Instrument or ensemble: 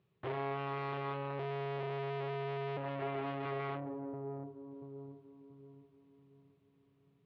contrabass